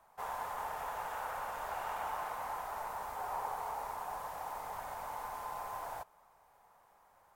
Denver Millennium Bridge 00
Contact mic recording of the Millennium Bridge in Denver, CO, USA, from the base of the main pylon. Recorded February 21, 2011 using a Sony PCM-D50 recorder with Schertler DYN-E-SET wired mic.